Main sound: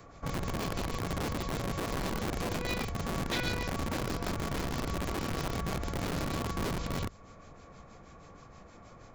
slide rail